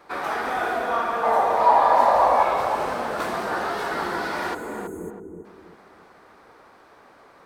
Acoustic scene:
crowded indoor